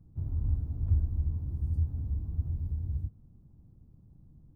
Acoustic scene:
car